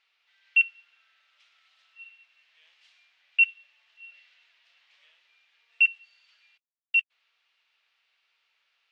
Market scanner beep
Recorded this with Zoom h6 + NTG3. Did some postproduction (just EQ) because of the noisy environment. First 4 beeps contain reverb information, last 4 beeps are isolated (dry).
beep, hypermarket, market, scanner, store, supermarket